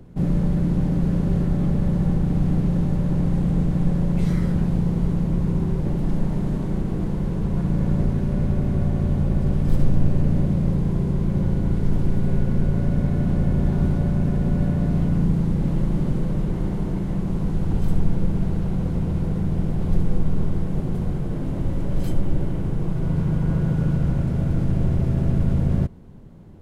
Autobus Interurbano Madrid Parte Atras Mucho ruido de motor